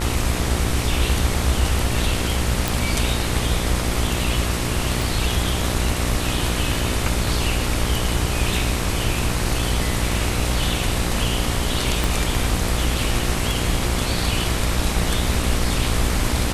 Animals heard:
Eastern Wood-Pewee, Red-eyed Vireo, Scarlet Tanager